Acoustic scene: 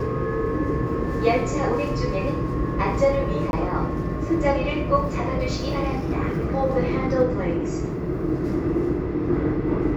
subway